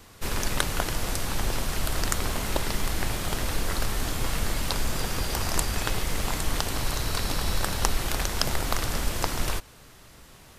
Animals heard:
Pine Warbler, Yellow-rumped Warbler